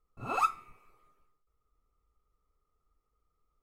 Raw audio created by forcefully scraping a metal mallet along a piano string, causing the pitch to rise as the mallet scrapes against the string. The dampers are resting on the strings.
I've uploaded this as a free sample for you to use, but do please also check out the full library I created.
An example of how you might credit is by putting this in the description/credits:
The sound was recorded using a "H1 Zoom recorder" on 8th June 2017.